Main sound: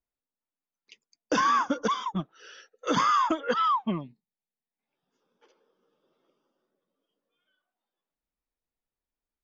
cough